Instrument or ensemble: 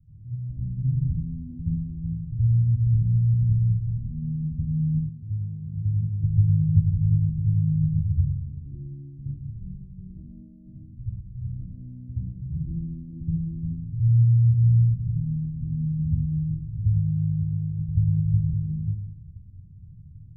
acoustic guitar